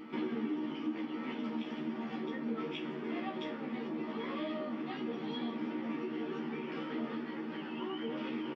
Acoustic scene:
park